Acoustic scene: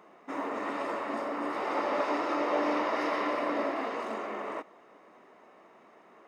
street